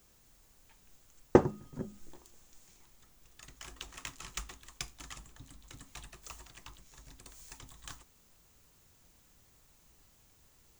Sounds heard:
cutlery dishes, keyboard typing